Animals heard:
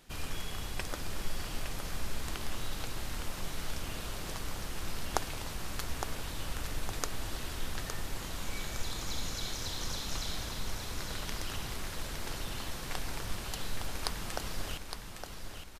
Hermit Thrush, Ovenbird, Red-eyed Vireo